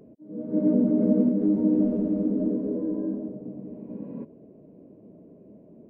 Forlorn Revelations
Sad, melodic ambient track.
sad, sci-fi, melodic